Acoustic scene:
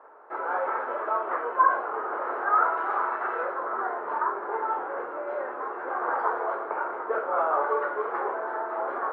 restaurant